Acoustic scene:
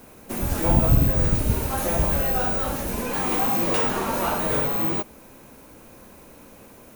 cafe